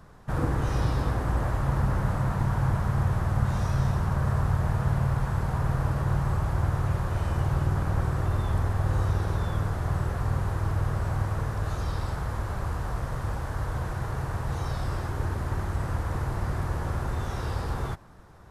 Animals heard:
Blue Jay, Gray Catbird